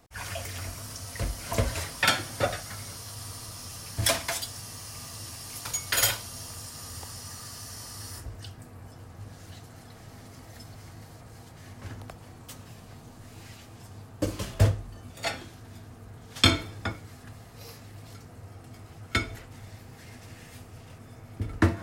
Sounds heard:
cutlery dishes, running water